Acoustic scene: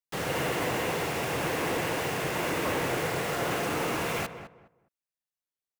subway